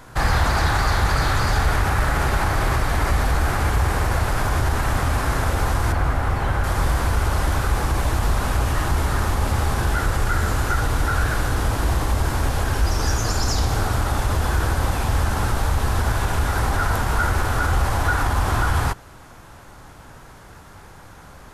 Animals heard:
American Crow, Chestnut-sided Warbler, Ovenbird